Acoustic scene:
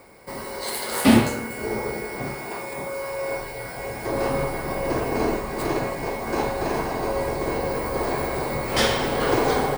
elevator